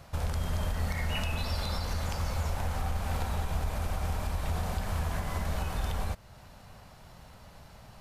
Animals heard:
Hermit Thrush, Swainson's Thrush